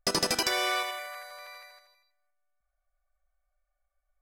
This sound is most likely to play when you are awarded an extra fighter when playing Galaga Arrangement Resurrection. Created using OpenMPT 1.25.04.00
galaga, games